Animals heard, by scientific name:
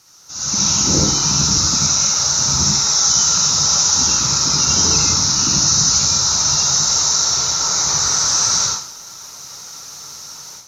Magicicada cassini